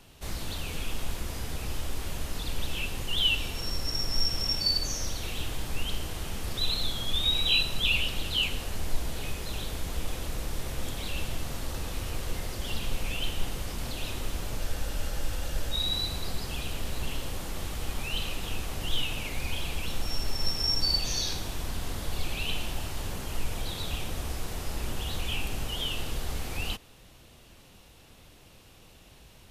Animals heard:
Black-throated Green Warbler, Blue Jay, Eastern Wood pewee, Red-eyed Vireo, Scarlet Tanager